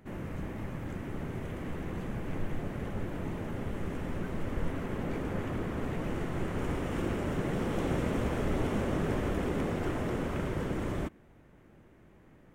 Wind blowing through trees in my woods.
tree, blow, wind